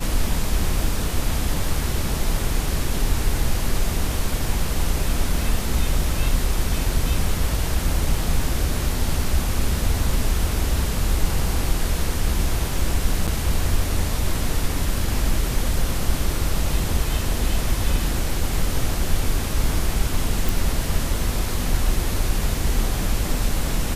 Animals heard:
Red-breasted Nuthatch